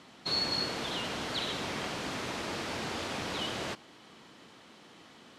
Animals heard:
Blue-headed Vireo, Eastern Wood pewee